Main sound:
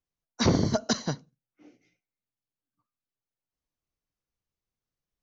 cough